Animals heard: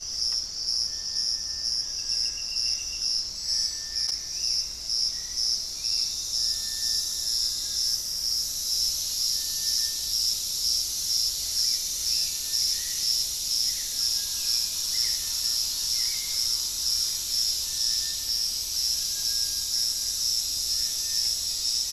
Black-faced Antthrush, Gray Antbird, Hauxwell's Thrush, Screaming Piha, Thrush-like Wren